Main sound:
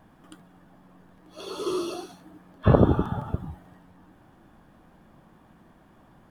sigh